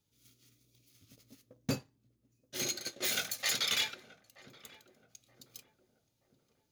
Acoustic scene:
kitchen